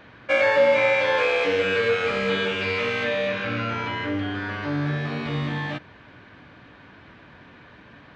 Resonated Moan
Female moan, tuned down, timestretched and heavily treated with the resonator of Ableton Live. No instrument played. The melodic structure is a result of resonated crackling and hissing.
female, melodical, moan, resonator, timestretched